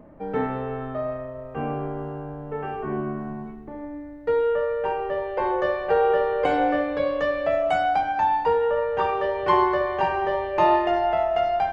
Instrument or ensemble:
solo piano